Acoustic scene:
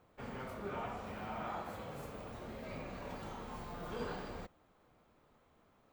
cafe